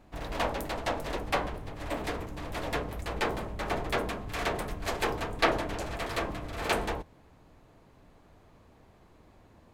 Water dripping on a tin roof, close perspective. Winter, Moscow. An entrance to old tenant building.
AKG c414b-xls-st and Sound Devices 722.